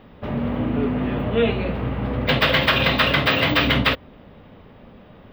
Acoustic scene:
bus